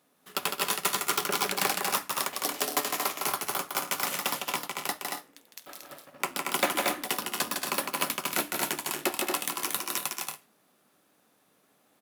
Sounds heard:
tap